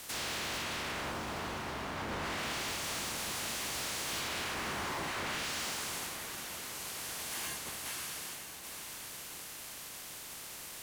Created by Kimathi Moore for use in the Make Noise Morphagene.
“The sounds I've tried sound very good for the Morphagene i hope, and are very personal to me. That was bound to happen, they're now like new creatures to me, listening to them over and over again has made them very endearing to me. I also added my frame drums which I thought would be a good addition, sound tools, heater, Julie Gillum's woodstove, and a small minimalist piano composition.. In addition to the roster 2 of them are from Liz Lang, whom I wanted to include here as she was my sound/composition mentor.”